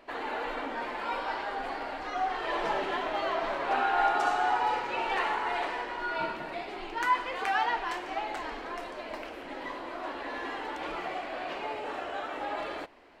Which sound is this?
chicas aplauden
applause - clapping - plaudit - acclaim - bravo - round of applause - give a hand - public acclaim - rave review - standing ovation
a, acclaim, applause, bravo, clapping, give, hand, ovation, plaudit, public, rave, review, round, standing